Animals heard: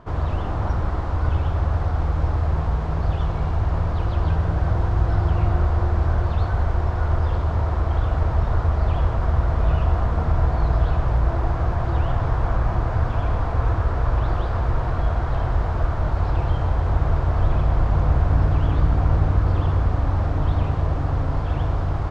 American Crow, Red-eyed Vireo